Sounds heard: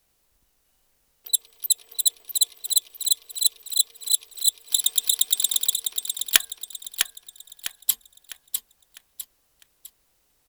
mechanisms